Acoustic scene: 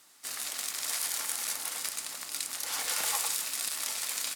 kitchen